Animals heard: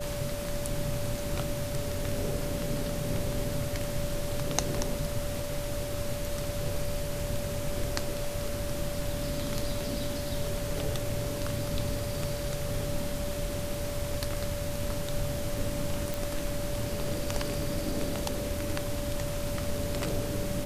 Dark-eyed Junco, Ovenbird